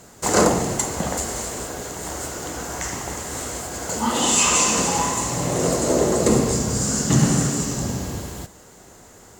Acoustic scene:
elevator